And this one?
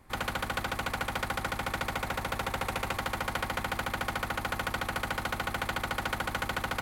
Vehicle Motor Pump Idle Engine Stereo 02
Motor Pump - Idle - Loop.
Gear: Tascam DR-05.
car, engine, generator, idle, industrial, loop, machine, machinery, mechanical, motor, power, pump